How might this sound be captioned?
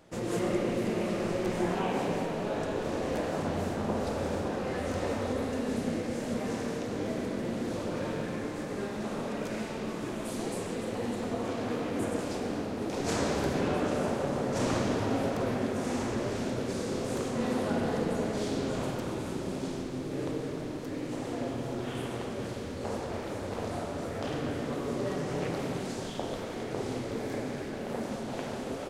ambiance in a museum gallery: voices, footsteps, reverberation. Olympus LS10 internal mics. Recorded in Museo Nacional Reina Sofia, Madrid, Spain